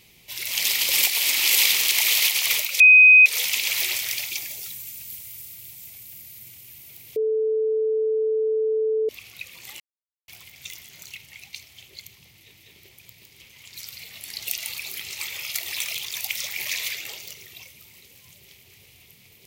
A re-arranged field recording. Original recording and arrangement by jcg- Aquatic Park S.F. Ca USA. loopable.